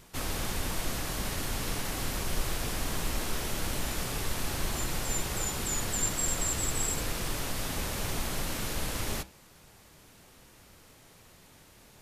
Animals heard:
Golden-crowned Kinglet, Mountain Chickadee